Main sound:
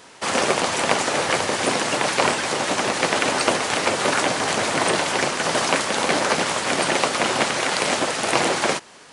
rain